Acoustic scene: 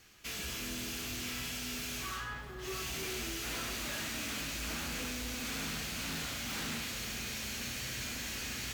cafe